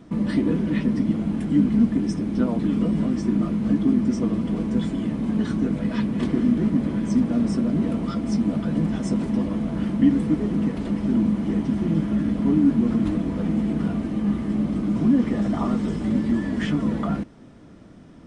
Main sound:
airplane